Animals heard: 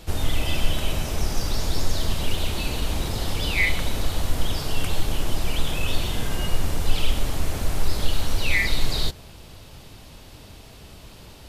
Chestnut-sided Warbler, Ovenbird, Red-eyed Vireo, Veery, Wood Thrush